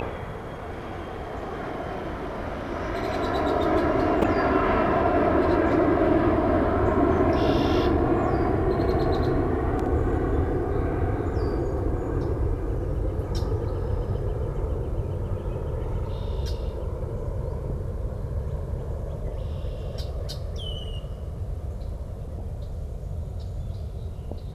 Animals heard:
Northern Flicker, Red-winged Blackbird